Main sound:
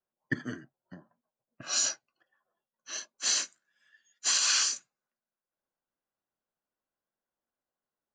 sniff